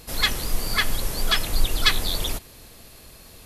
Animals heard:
Erckel's Francolin, Eurasian Skylark